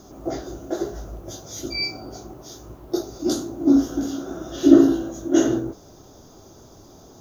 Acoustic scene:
elevator